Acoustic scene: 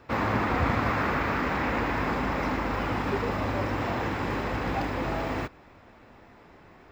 street